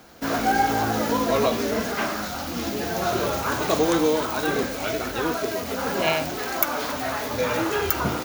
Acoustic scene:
restaurant